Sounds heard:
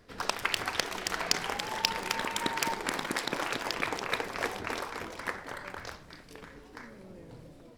applause, crowd, human group actions